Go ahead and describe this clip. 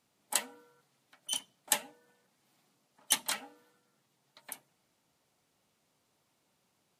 Power button on old computer
Pushing the power button on an old Gateway 2000 computer on and off. Recorded for a yet-untitled visual novel.
turn-on, turn-of, off, power, turning-on, vintage, computer, button, gateway, old, turning, turn, turning-off